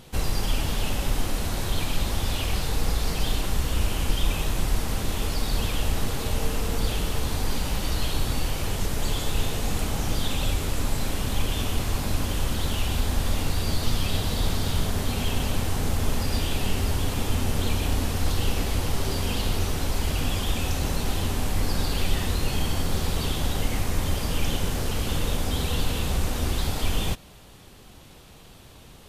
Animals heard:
Eastern Wood pewee, Ovenbird, Red-eyed Vireo